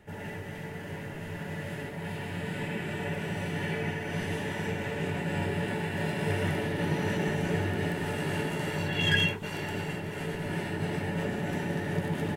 cello played with the bow on the bridge and with muted strings (by the left hand) / variations in bow pressure and partials of the strings (sul ponticello) / recorded at very close distance with Zoom H4N build in microphones
bow, bridge, cello